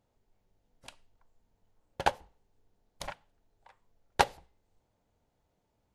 Picking up a plastic card shuffler and putting it down on a hard wooden surface a few times
pick-up, wood, impact, item, put-down, pastic, table